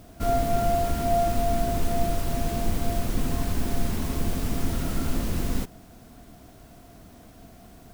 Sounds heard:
piano, keyboard (musical), musical instrument, music